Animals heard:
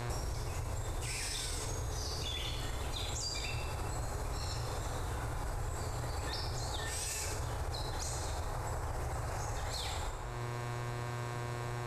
Black-capped Chickadee, Gray Catbird